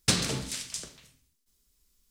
Recording of a variety of pieces of wood falling onto other pieces of wood. Was originally recorded for smashing sound effects for a radio theater play. Cannot remember the mic used, perhaps SM-58, or a small diaphragm condenser; but it probably went through a Sytek pre into a Gadget Labs Wav824 interface.
wood, clean